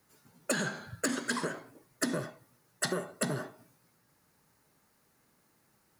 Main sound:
cough